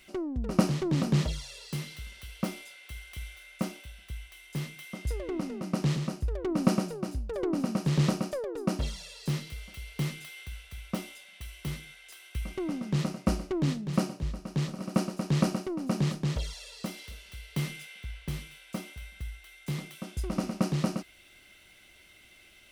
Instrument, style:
drum kit, latin